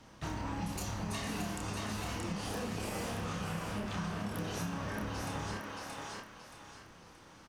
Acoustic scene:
restaurant